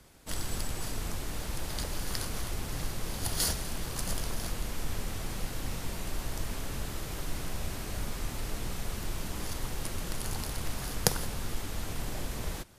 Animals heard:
Blackpoll Warbler